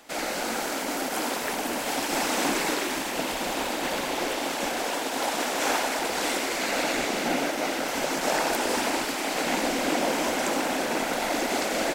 Hel(l) Sea!
Recording of the sound of the Baltic Sea taken on the 17th of April 2021 in Hel, Poland.
Warning! Due to the windy weather, the sound is scrapped sometimes.